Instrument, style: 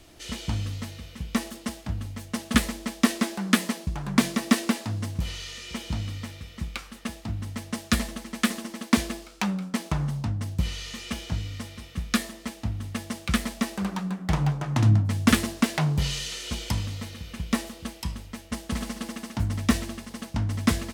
drum kit, latin